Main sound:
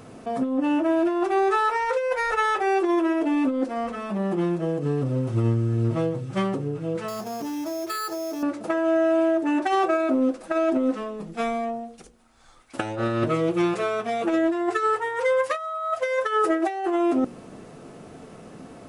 saxophone